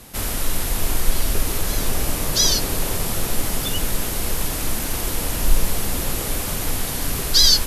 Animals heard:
Hawaii Amakihi